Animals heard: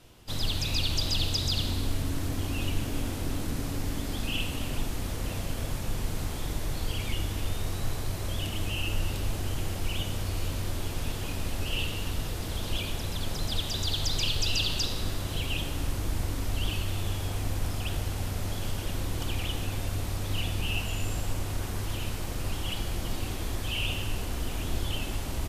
Eastern Wood pewee, Ovenbird, Red-eyed Vireo, Veery